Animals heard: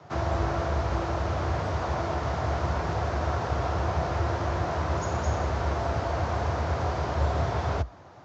Black-capped Chickadee